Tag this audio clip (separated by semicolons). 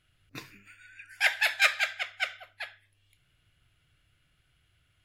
witch; witchy; female; laugh; granny; grandma; woman; girl